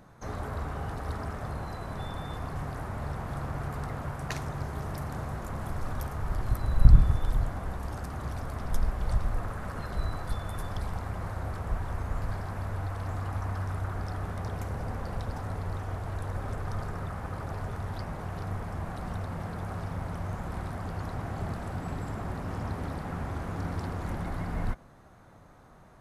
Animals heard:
Black-capped Chickadee, White-breasted Nuthatch